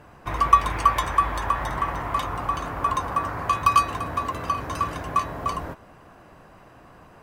Sheep bells. Sheeps grassing on field outside Lillehammer, Norway. Distant traffic.